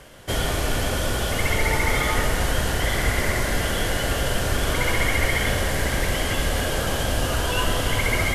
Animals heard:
Canada Goose